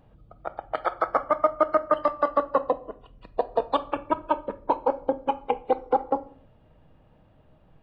Evil laugh
I recorded this with my android phone & a voice app, although this is not a voice. Truthfully.
laugh, oh, scary, devils, laughs, entity, laughing, turns, devil, evil, bad, normal, uh